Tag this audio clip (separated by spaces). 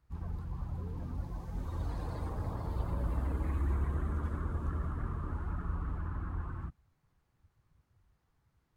children kids playground playing traffic